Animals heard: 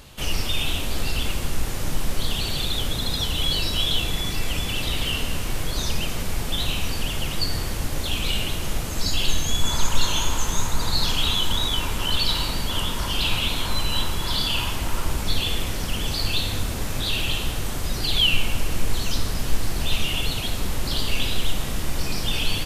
Black-and-white Warbler, Black-capped Chickadee, Eastern Wood pewee, Red-eyed Vireo, Scarlet Tanager, Veery, Yellow-bellied Sapsucker